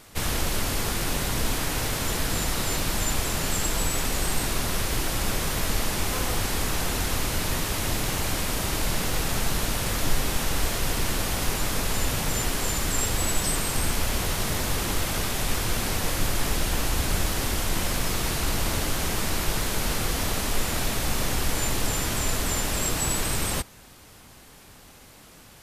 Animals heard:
Golden-crowned Kinglet